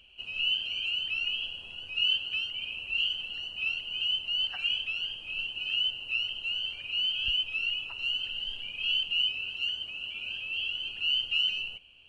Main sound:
airplane